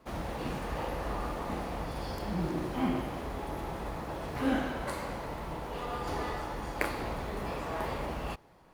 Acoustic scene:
subway station